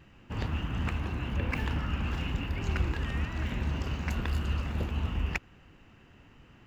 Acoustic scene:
park